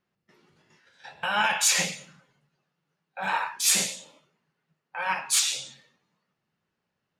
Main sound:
sneeze